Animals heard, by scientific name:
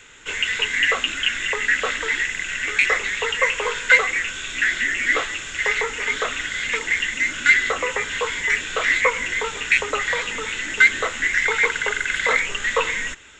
Scinax perereca